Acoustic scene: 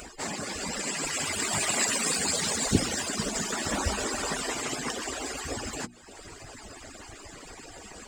street